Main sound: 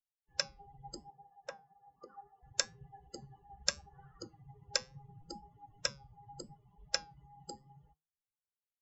valve